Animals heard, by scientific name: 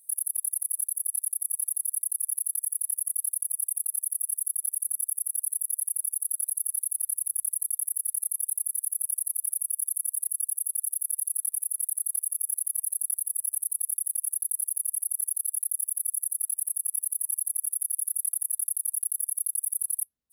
Tettigonia viridissima